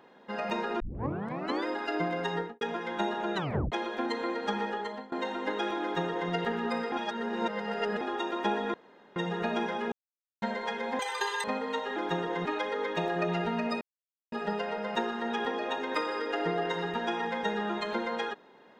very emotional and dreamy lushful pluck sound creted using a 4play M4L device
made in albeton live.
string, pluck, film, movie